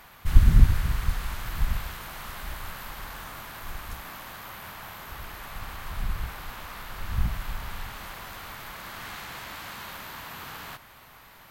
wind in the autumn forest - rear